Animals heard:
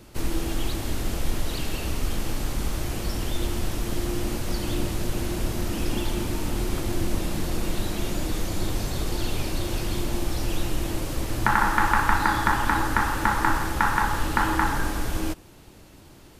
Blackburnian Warbler, Ovenbird, Red-eyed Vireo, Yellow-bellied Sapsucker